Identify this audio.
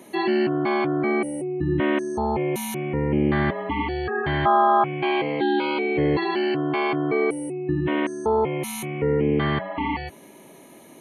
A shuffled and heavily processed sample from the spectrum synth room in Metasynth. It is completely smoothed and normalized then sped up, it is nearly impossible to tell it is made from a female voice. The original input was myself singing part of the song Strangest Thing by Clare Maguire.